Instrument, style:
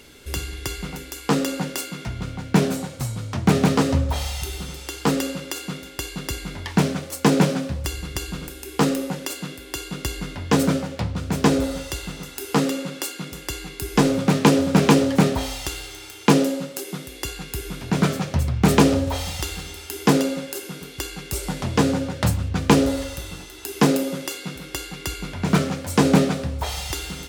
drum kit, afrocuban